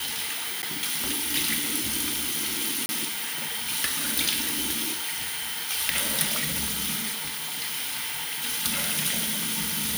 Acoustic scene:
restroom